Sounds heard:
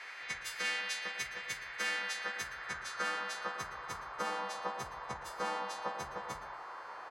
drum, drum kit, percussion, musical instrument, music